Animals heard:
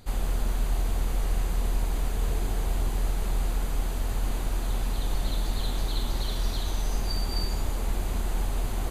Black-throated Green Warbler, Ovenbird